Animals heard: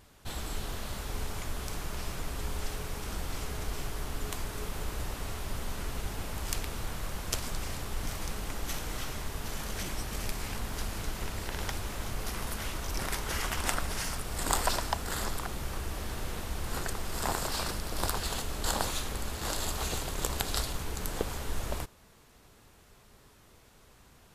Golden-crowned Kinglet